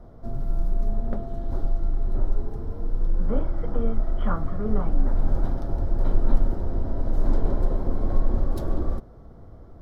London Underground Trains arriving, moving, announcement, stops 2013
field-recording, tube, underground, urban, ambience, london, ambiance, city, train